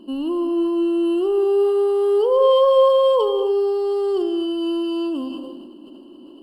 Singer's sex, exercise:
female, arpeggios